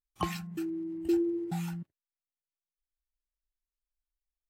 kalimba brushing
a short clip of myself playing the kalimba while simultaneously brushing my hand over it's textured hand carved wood.